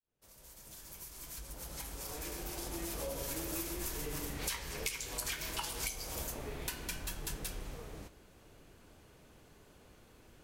Perception of the sound: The process of cleaning toilet with a brush.
How the sound was recorded: Using a portable recorder (Zoom h2-stereo),with the recorder in one hand recording the brushing of the toilet.
where it was recorded? UPF Communication Campus taller's male bathroom, Barcelona, Spain.